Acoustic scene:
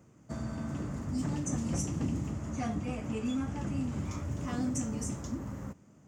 bus